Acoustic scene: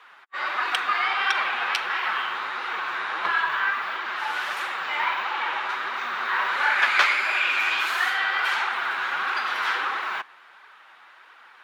restaurant